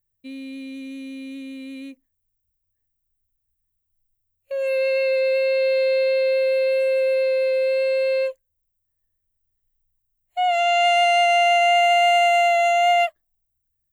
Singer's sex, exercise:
female, long tones